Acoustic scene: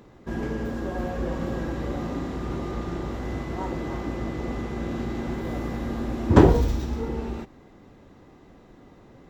subway